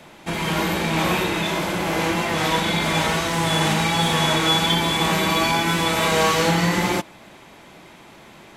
A train approaching a small station, somewhere in The Netherlands.
Train is coming from the left and slowing down and braking to come to a hold on the right.
Recorded with a ZOOM H2N.